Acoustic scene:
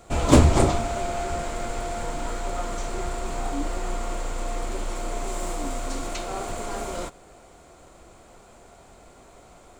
subway